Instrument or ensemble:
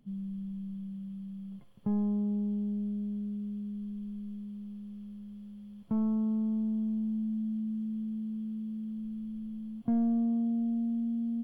electric guitar